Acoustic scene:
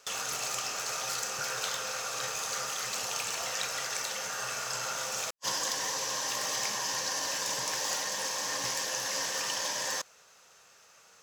restroom